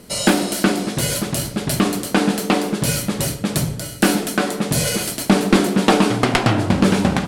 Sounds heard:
drum, drum kit, percussion, musical instrument, music